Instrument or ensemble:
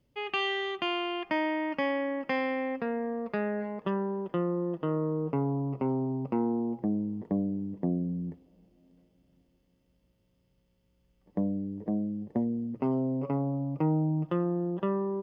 electric guitar